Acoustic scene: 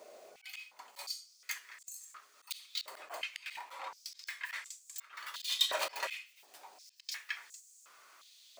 kitchen